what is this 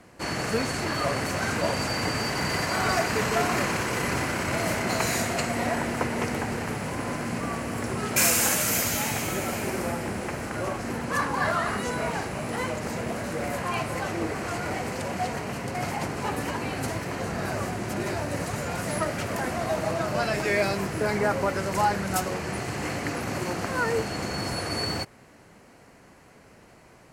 Street London Traffic People busy eq
Recording of a busy street in London. Loads of people walking about and traffic. It is the same recording as Street_London_Traffic_People_busy_no eq but this time I have applied eq to make it more usable.
Equipment used: Zoom H4, internal mics.
Location: UK, London, Euston road.
Date: 09/07/15
busy-street, field-recording, London, people, Street, talking, traffic